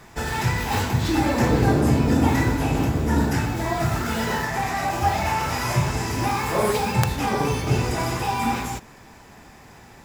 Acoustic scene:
crowded indoor